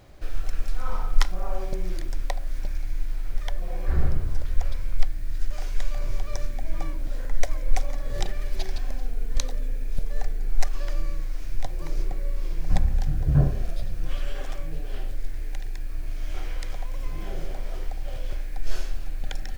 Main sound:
mosquito